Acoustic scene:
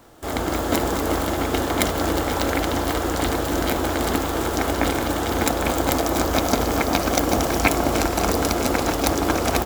kitchen